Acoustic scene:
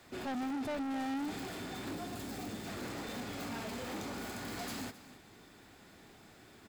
cafe